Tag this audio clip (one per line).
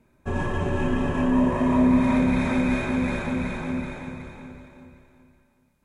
horror
horror-film